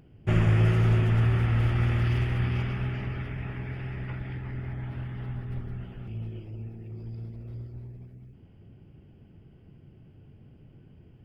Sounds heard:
truck, motor vehicle (road), vehicle